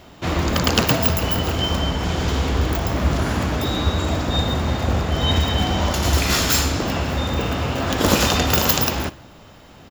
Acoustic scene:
subway station